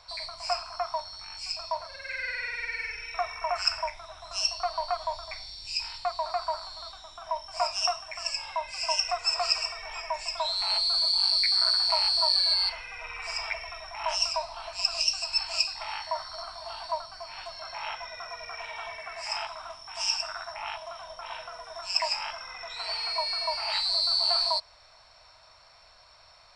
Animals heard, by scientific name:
Dendropsophus minutus, Elachistocleis matogrosso, Phyllomedusa sauvagii, Physalaemus albonotatus, Physalaemus nattereri, Scinax fuscovarius